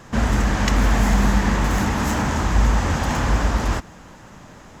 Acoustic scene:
street